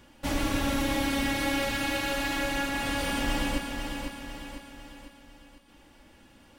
Freed-back - 13
Noisy effects made from speaker-mic feedback. Specifically, putting a mic into a tincan, and moving the speakers around it.